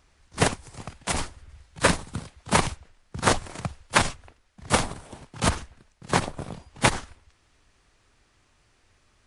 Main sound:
footsteps